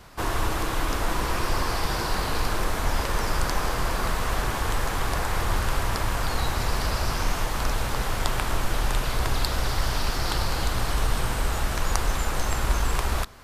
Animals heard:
Black-throated Blue Warbler, Blackburnian Warbler, Ovenbird, Pine Warbler